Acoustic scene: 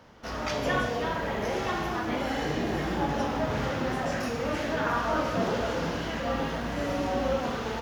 restaurant